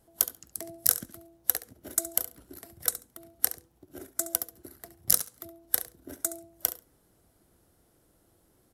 Mogalyn Sequencer Rebuilt
Plucked sounds from a Mogalyn sequencer.
instrument, pluck, recorded